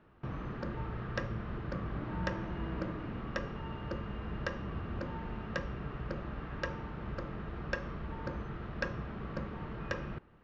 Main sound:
valve